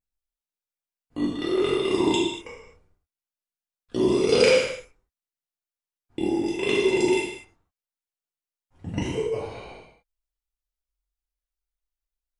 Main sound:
shout